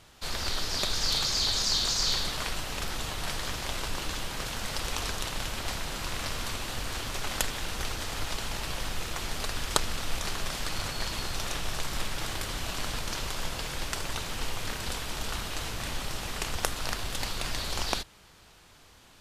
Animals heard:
Black-throated Green Warbler, Ovenbird